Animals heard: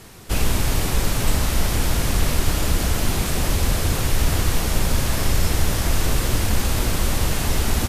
Black-throated Green Warbler, Scarlet Tanager